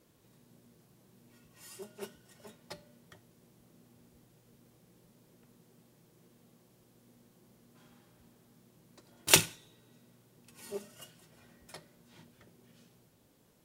Recorded using a Canon GL1 and an Audiotechnica shotgun mic
(unsure of model number, a cheap one). The sound of a toaster being set
and then popping up. Audio is low, gain might need to be adjusted.
toaster, household